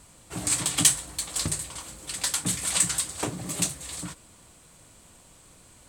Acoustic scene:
kitchen